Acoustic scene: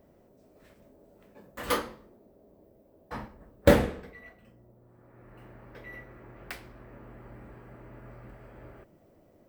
kitchen